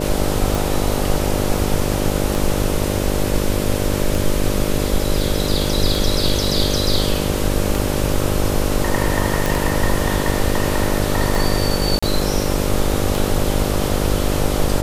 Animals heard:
Black-throated Green Warbler, Ovenbird, Yellow-bellied Sapsucker